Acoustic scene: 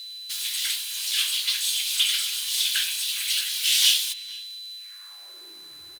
restroom